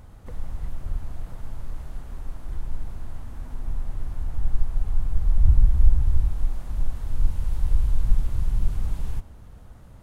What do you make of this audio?
Dude it's wind and some background traffic noises. Nothing special.
field-recording, outside